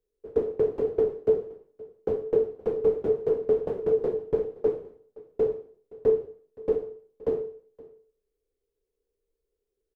Envelope Attack Decay + Filtro Passa Banda - Pure Data
esempio di utilizzo del modulo ead in pure data + band pass filter
percussive, fx, sound